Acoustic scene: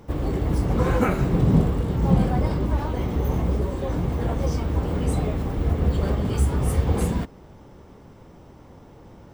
subway